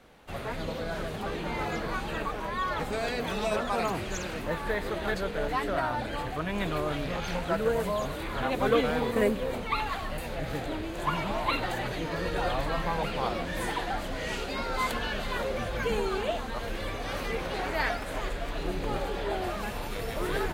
alfalfa.binaural
binaural recording of ambient in a pet street market (at hour of
maximum people density). Voices of adults, children, puppies and birds.
Recorded with Soundman OKM in-ear stereo mics plugged into iRiver iH120 / grabacion binaural del ambiente en un mercado callejero de animales a la hora en que hay mas gente. Voces de adultos y niños, cachorritos, pájaros.
ambient, sevilla, streetnoise